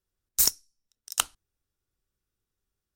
Opening Soda Can
Opening a can of seltzer water.